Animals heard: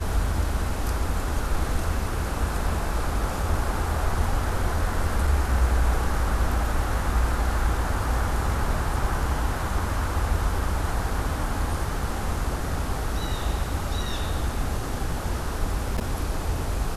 Blue Jay